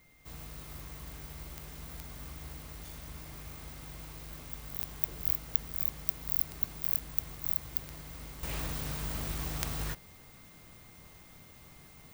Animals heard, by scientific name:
Barbitistes ocskayi